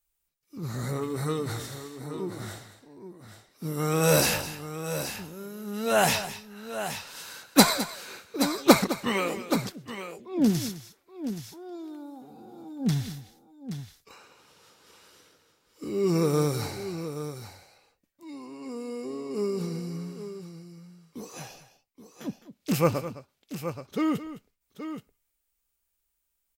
AS012949 disdain
voice of user AS012949
aversion, contempt, despisement, despite, despitefulness, disdain, disgust, human, loathing, male, man, repugnance, repulsion, revulsion, scorn, vocal, voice, wordless